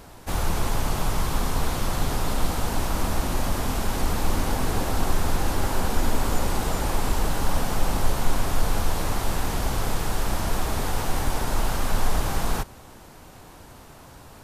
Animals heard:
Blackburnian Warbler